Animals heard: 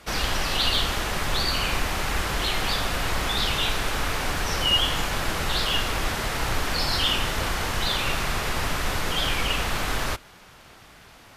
Ovenbird, Red-eyed Vireo